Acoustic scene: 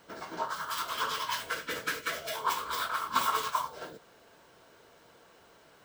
restroom